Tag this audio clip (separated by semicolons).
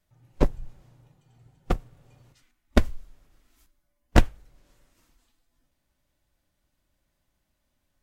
bump; colliding; hit; people; push